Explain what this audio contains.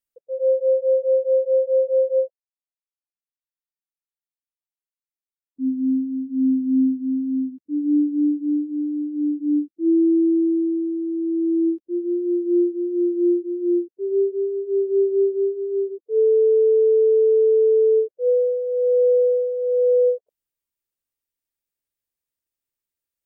Do Major scale in three system. Firstly one by one, then Pythagoras + Just Intonation (5 limit), Pythagoras + 12TET, Just Intonation + 12TET, and at the end Pythagoras + Just Intonation + 12TET alltogether. Reference notes are La4 and their frequencies are 440Hz each.
Sinus waveform.
Prepared using Csound.